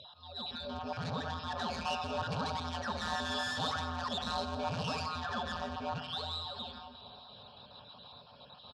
CharlotteRousseau 2013 2014 Didgeridoo
I generated a track :320 Hz. I used an effect "wahwah" and I modified the phase.
I changed the speed (-74). I normalized and I used a melted in opening and closing. it's made me think of the sound of the Didgeridoo.
instrument, Didgeridoo